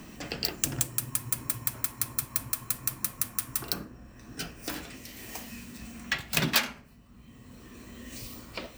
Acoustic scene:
kitchen